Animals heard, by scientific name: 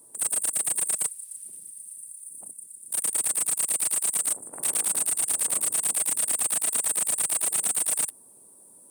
Tettigonia viridissima